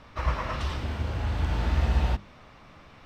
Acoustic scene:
residential area